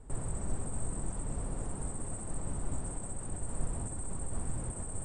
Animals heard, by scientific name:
Tettigonia viridissima